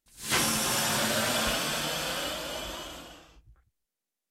Balloon inflating. Recorded with Zoom H4